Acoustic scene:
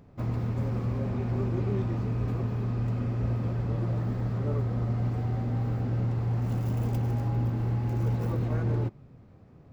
subway